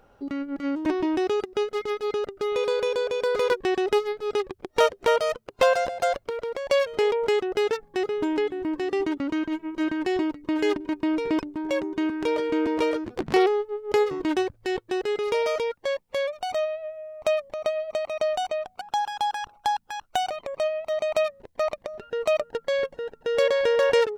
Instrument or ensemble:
acoustic guitar